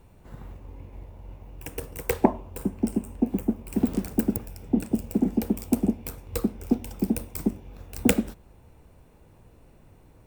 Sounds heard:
keyboard typing